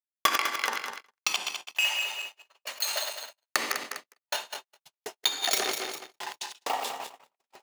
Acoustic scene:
kitchen